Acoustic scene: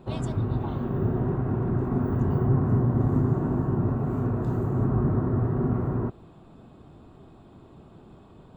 car